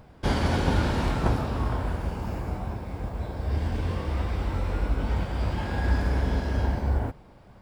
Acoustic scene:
residential area